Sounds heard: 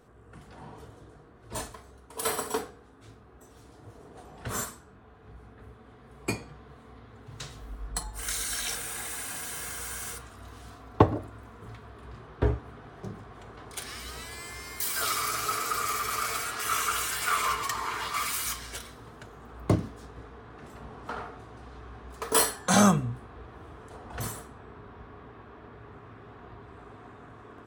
cutlery dishes, running water, wardrobe drawer open close